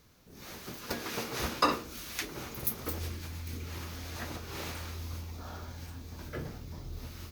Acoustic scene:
elevator